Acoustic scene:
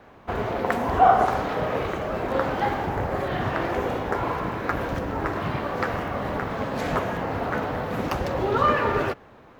crowded indoor